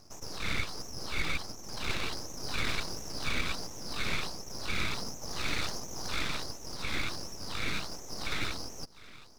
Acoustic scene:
street